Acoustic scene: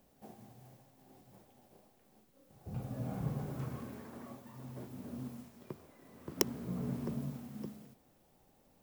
elevator